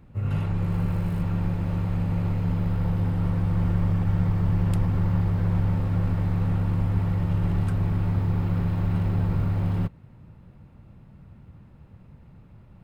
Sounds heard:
microwave oven, domestic sounds and home sounds